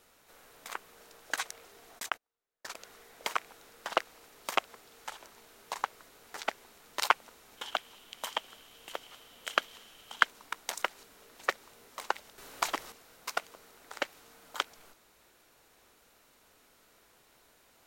Footsteps walking on the ground